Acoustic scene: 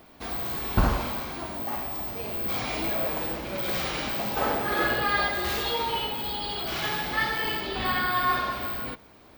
cafe